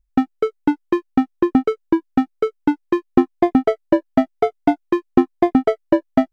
Little, happy tune - 22.10.2015
A little track I did using nanoloop for Android.
It's always nice to hear what projects you use it for.
For more stuff you can also check out my pond5-profile:
Or on the Unity Asset Store (including free assets):
easy, gaming-console, 80s, 90s, positive, retro, nanoloop, comedy, 8-bit, handheld, achievement, chiptune, console, adventure, video-game, eightbit, digital, funny, cartoon, medium-tempo, happy, chip, gaming, game, uplifting, vintage, proud, fun, cheerful, music